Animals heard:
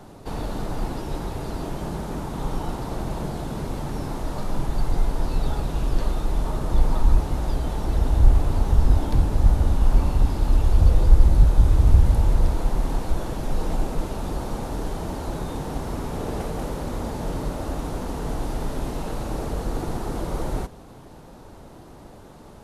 Red-winged Blackbird